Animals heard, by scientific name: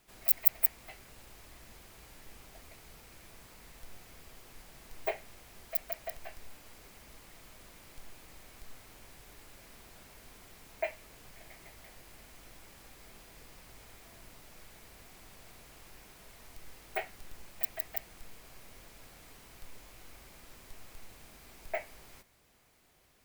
Poecilimon antalyaensis